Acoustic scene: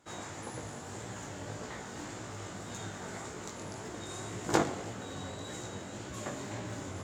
subway station